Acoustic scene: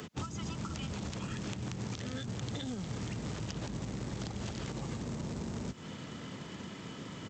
car